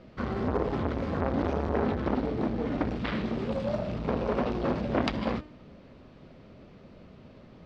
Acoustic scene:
restaurant